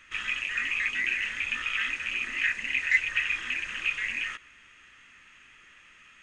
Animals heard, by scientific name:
Boana bischoffi, Leptodactylus latrans, Scinax perereca, Sphaenorhynchus surdus